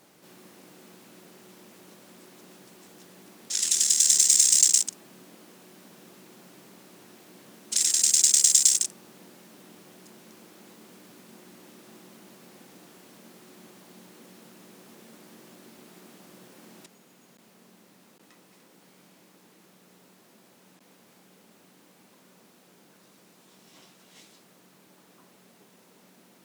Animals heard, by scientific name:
Chorthippus eisentrauti